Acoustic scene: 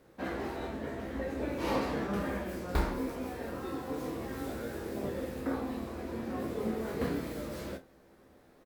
crowded indoor